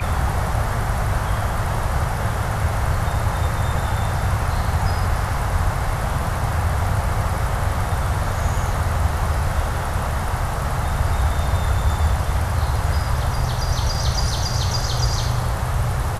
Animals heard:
Ovenbird, Song Sparrow